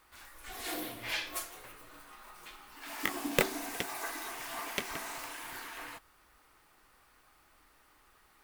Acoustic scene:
restroom